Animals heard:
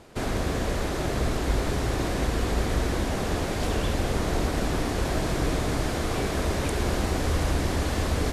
Red-eyed Vireo